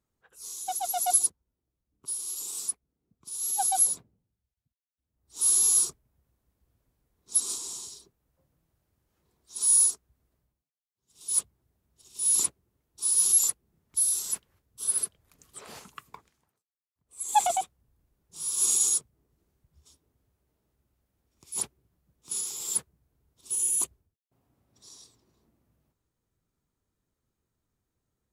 My dog Loba (mix of yorkshire and schnauzer). Recorded in Protools + Roland Quad Capture + AKG CK93 mic